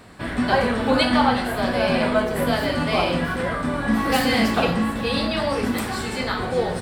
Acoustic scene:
cafe